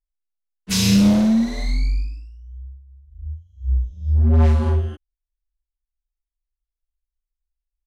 BLASTING, FLABBY, SPACE, FLY-BY. Outer world sound effect produced using the excellent 'KtGranulator' vst effect by Koen of smartelectronix.